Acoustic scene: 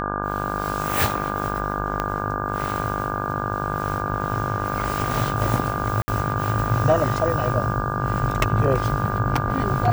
car